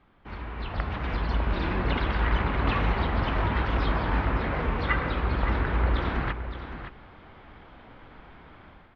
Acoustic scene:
park